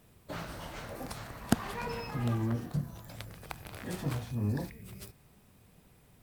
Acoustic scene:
elevator